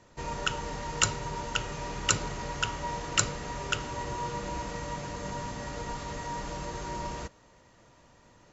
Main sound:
valve